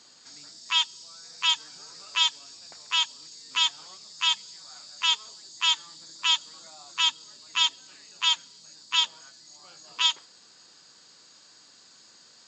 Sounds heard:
frog, wild animals, animal